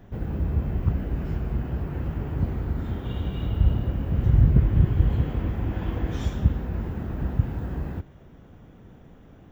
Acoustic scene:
residential area